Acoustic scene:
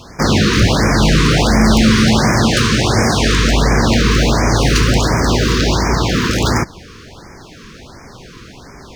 residential area